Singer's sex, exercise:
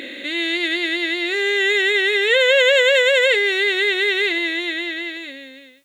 female, arpeggios